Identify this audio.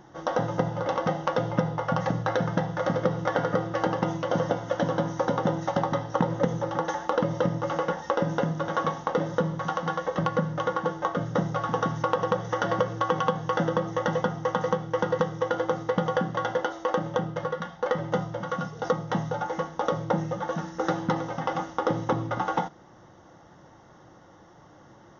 3 Theyam dancer begins
Dancer begins his dance
india, kerala, northern, ritual, spirit, theyyam